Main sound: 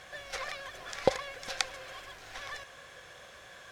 mosquito